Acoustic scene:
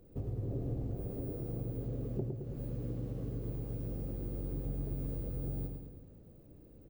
car